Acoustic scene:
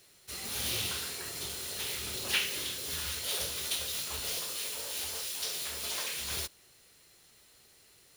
restroom